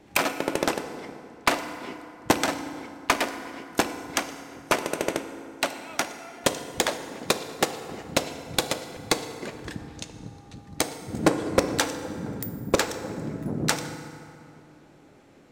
Windy Desert Gun Battle
Soldiers shooting at targets in the sand.